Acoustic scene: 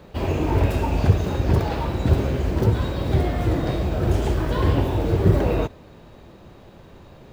subway station